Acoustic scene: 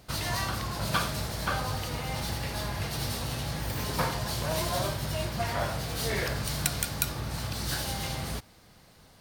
restaurant